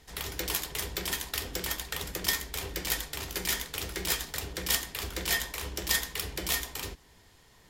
Saddler Working Leather
Spot effects recorded in a recreation of a saddle maker's workshop circa 1850. Includes stitching, creasing and cutting leather with the saddler describing the equipment and process in advance. Original recording, no post processing.